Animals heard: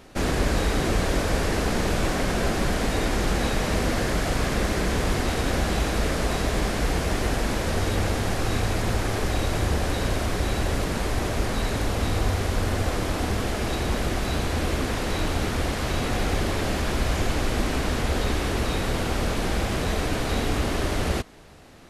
American Robin